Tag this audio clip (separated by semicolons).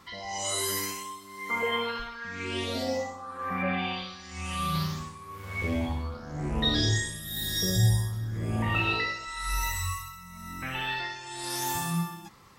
ambient; drone; eerie; evolving; experimental; pad; soundscape; wave; waves